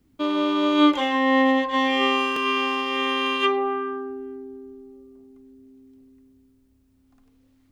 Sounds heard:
bowed string instrument, musical instrument, music